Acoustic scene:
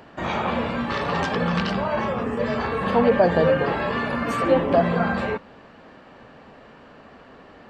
cafe